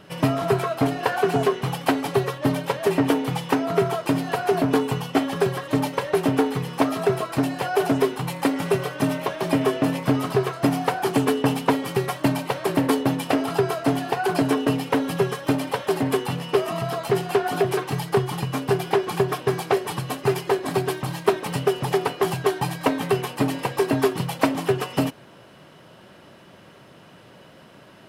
traditional moroccan music
Young guys performing traditional songs on roof-terras in Morocco, in a surf town near the beach
eastern, folk, folklore, improvisation, moroccan, music, performance, traditional